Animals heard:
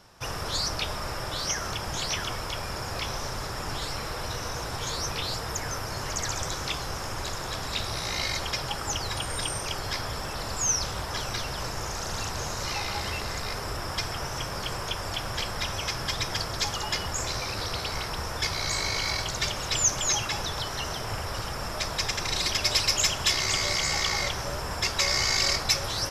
Helmeted Guineafowl, Variable Sunbird